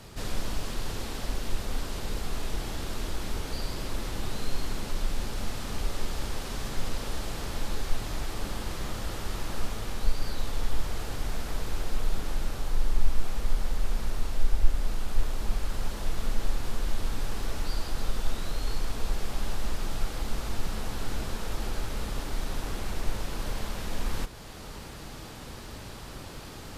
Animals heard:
Eastern Wood pewee